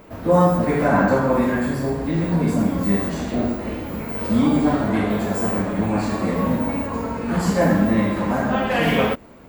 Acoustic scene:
cafe